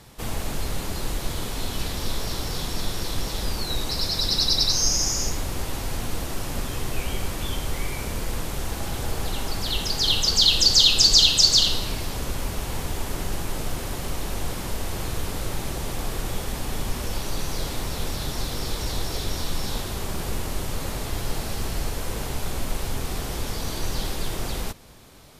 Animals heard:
Black-throated Blue Warbler, Chestnut-sided Warbler, Ovenbird, Rose-breasted Grosbeak